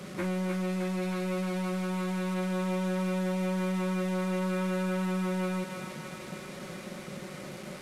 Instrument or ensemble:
cello